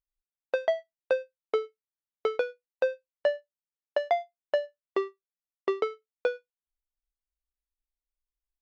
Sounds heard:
ringtone, telephone, alarm